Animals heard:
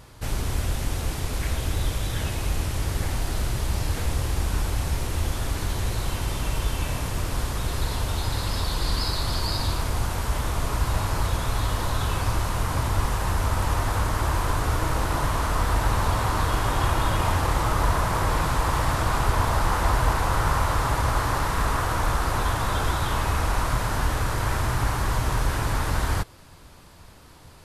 Common Yellowthroat, Veery